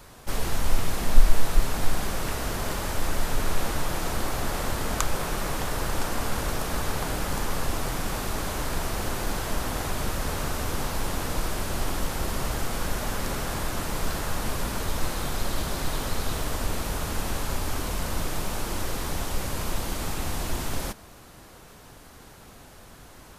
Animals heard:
Ovenbird